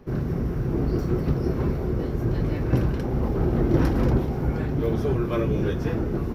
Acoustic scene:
subway